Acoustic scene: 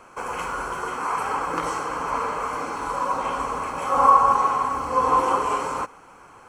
subway station